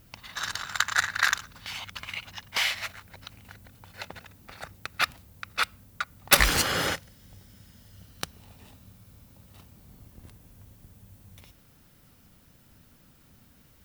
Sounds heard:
fire